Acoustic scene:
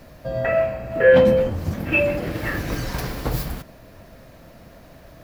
elevator